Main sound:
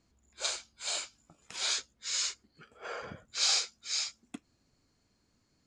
sniff